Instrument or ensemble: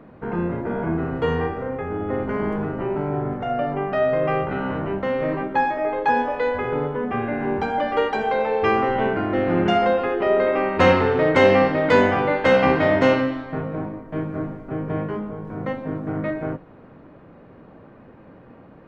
solo piano